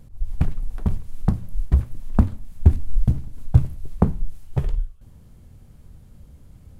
footsteps stairs fast
in-built mics on zoom h4n strapped to my leg pointing down as i walked, noise edited, nice clean recording. hope it is of use!